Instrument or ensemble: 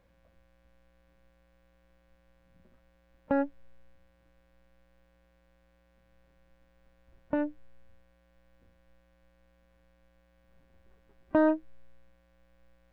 electric guitar